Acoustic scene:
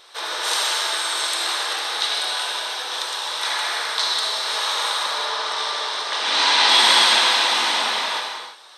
subway station